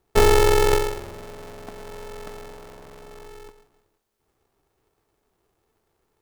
Sample07 (acid-B- 8)
Acid one-shot created by remixing the sounds of
tb, one-shot, 303, synth, acid